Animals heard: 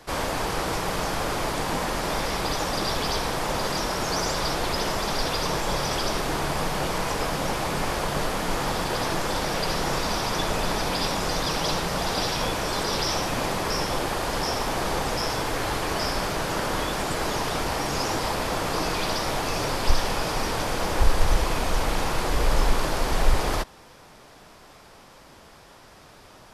Cabanis's Wren